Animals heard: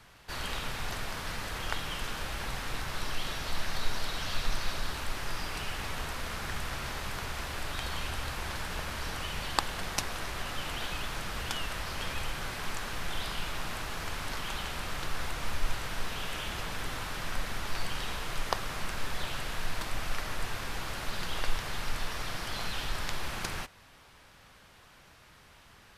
Ovenbird, Red-eyed Vireo, Scarlet Tanager